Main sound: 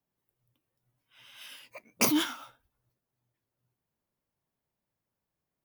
sneeze